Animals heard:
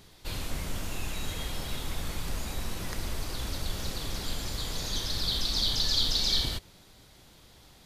Black-capped Chickadee, Hermit Thrush, Ovenbird, Rose-breasted Grosbeak